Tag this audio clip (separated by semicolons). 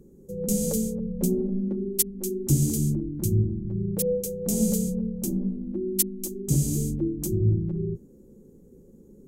gentle; loop